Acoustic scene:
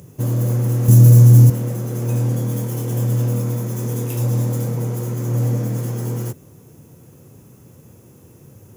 restroom